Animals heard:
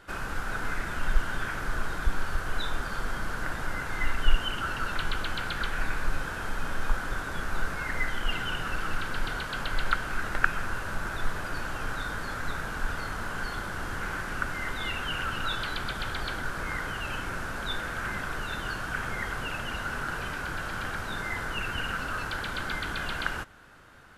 Apapane